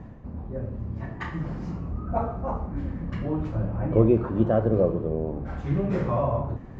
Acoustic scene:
crowded indoor